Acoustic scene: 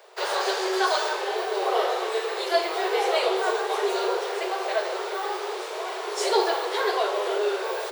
cafe